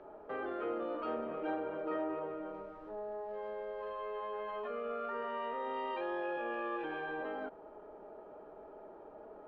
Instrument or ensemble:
wind octet